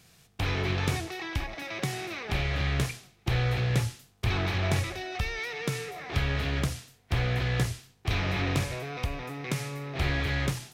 Angus Lejeune Theme
A simple theme in a AC DC style. Made with Ableton live 9, guitar Rig and a Roland R8 Drum machine.